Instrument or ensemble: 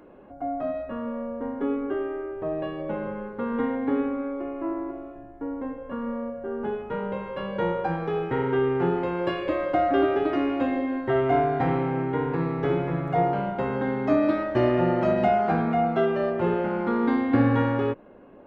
solo piano